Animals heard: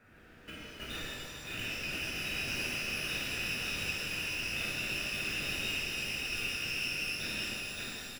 Village Weaver, Yellow-breasted Apalis